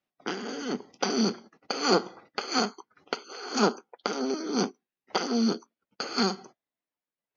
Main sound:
throat clearing